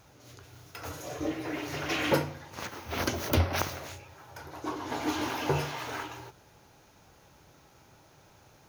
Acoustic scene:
restroom